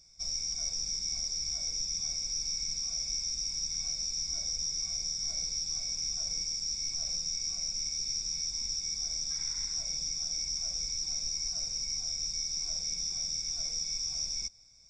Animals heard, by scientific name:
Boana albopunctata, Physalaemus cuvieri